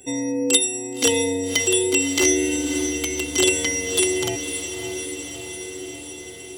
Bells pop (F#major-100bmp)
100bpm, bells, keyboard, keys, loop, loopable